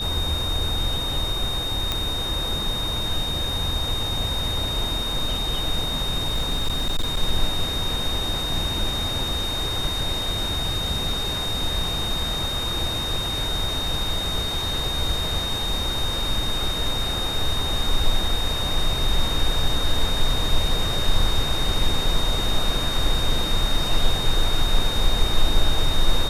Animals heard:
Red-eyed Vireo